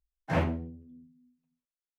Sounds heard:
bowed string instrument, musical instrument, music